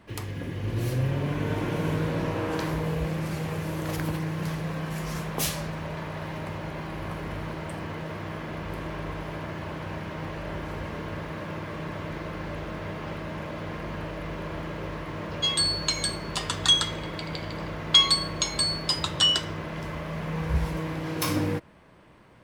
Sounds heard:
footsteps, microwave, phone ringing